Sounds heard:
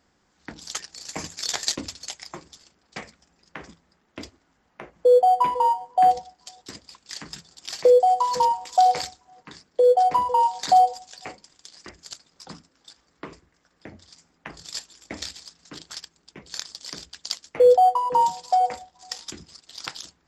footsteps, keychain, phone ringing